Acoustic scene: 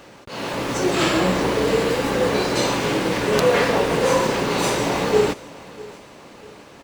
restaurant